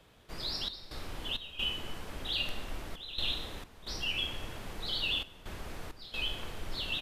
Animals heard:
Red-eyed Vireo